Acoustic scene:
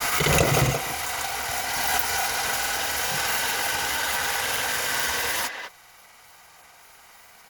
kitchen